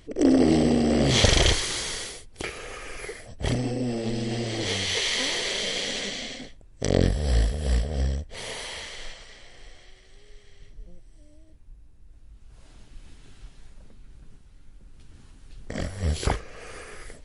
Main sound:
snoring